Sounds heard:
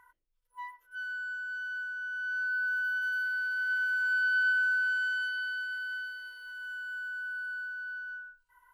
wind instrument and woodwind instrument, musical instrument, music